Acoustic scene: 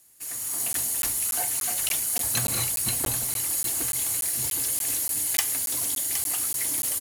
kitchen